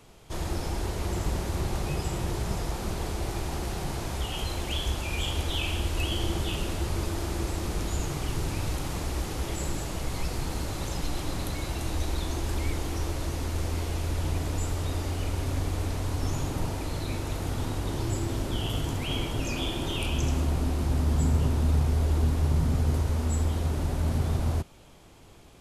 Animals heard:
Red-winged Blackbird, Scarlet Tanager